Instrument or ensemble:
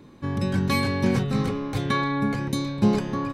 acoustic guitar